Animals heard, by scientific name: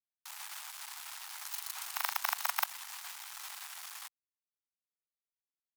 Anelytra tristellata